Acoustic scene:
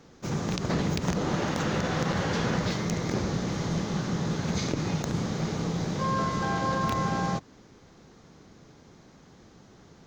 subway